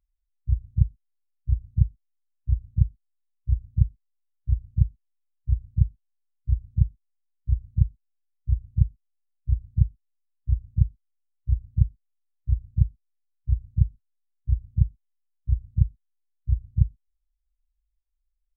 Human heartbeat, almost 61 beats per minute.
heartbeat, stethoscope, blood, heart, heart-beat, bits, body, kHz, beat, human, 32, 48, stereo